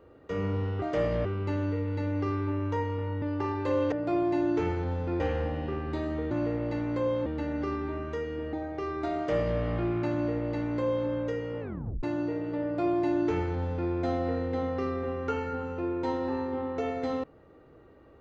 Emotional Piano
emotional-piano, drama, emotional, awesome, piano